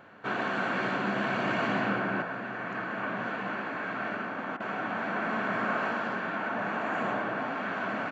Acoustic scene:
street